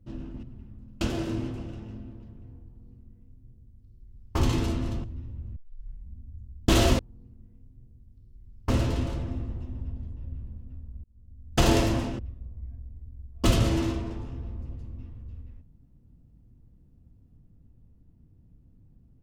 TH SFX - Rattling metal hits
Playing with a noisy metal shelf to get a bunch of different sounds. Recorded with a Rode NTG3 shotgun mic into a Zoom F8 field recorder.
Rode-NTG3, Explosion, metal-grinding, Hit, impact, Zoom-F8